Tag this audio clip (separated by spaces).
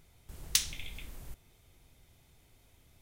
battery click fry plug spark speaker voltage